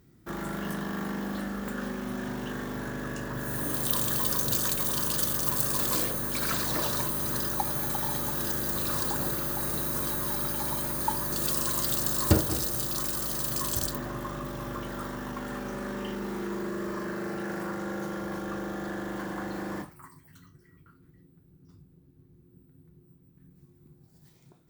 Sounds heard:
coffee machine, footsteps, running water